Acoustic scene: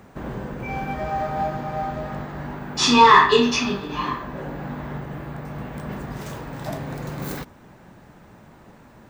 elevator